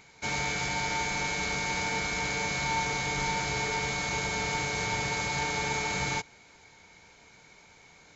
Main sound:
pump